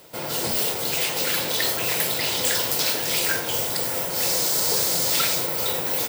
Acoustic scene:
restroom